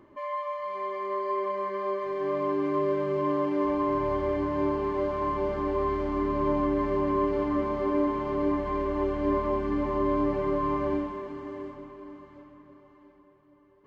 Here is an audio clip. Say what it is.
Enjoy the use of our sound effects in your own projects! Be creative and make a great project!
ambience, ambient, atmosphere, background, chord, cinematic, dark, drama, dramatic, film, instrument, instrumental, interlude, jingle, loop, mood, movie, music, outro, pad, radio, scary, soundscape, spooky, suspense, thrill, trailer